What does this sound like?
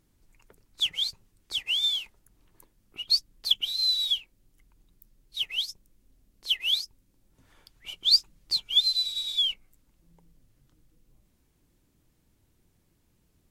The Shure SM58 Dynamic Microphone was used to record a whistle from the Bem-Te-Vi bird made by humans.
Recorded for the discipline of Capture and Audio Edition of the course Radio, TV and Internet, Universidade Anhembi Morumbi. Sao Paulo-SP. Brazil.